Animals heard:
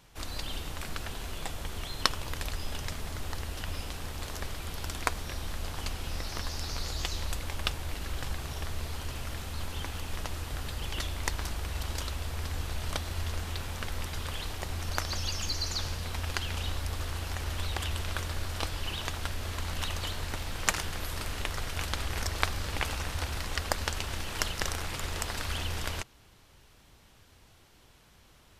Chestnut-sided Warbler, Red-eyed Vireo